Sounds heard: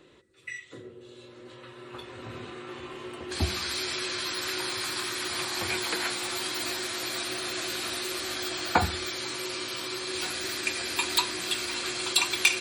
cutlery dishes, microwave, running water